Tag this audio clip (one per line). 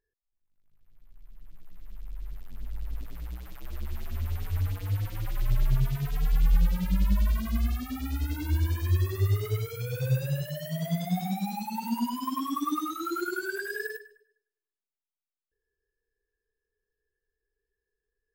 ambience
ambient
edm
electronic
fx
ghostly
impacts
loop
music
noise
powerup
riser
sfx
synth